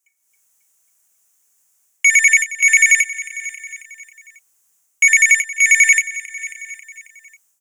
Phone Old Landline Ringing
Old (circa 90s I think) Telecom NZ landline ringing. Recorded with Zoom H4n.